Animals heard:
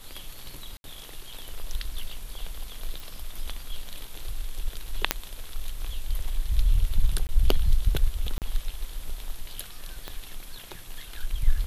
Eurasian Skylark